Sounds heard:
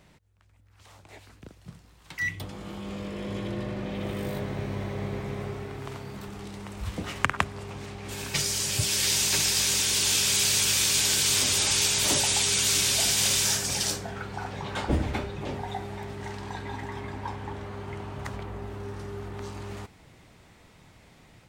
microwave, running water